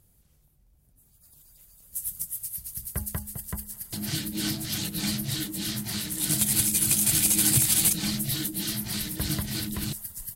Soundscape GEMSEtoy Jules
After listening to mySounds from our partner school Jules made a selection to create a Soundscape